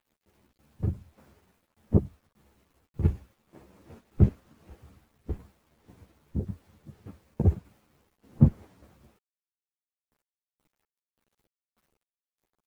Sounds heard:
walk and footsteps